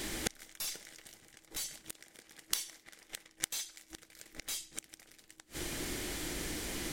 A fire with a blacksmith hammering on an anvil